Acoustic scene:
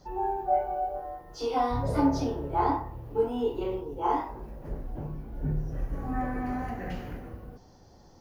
elevator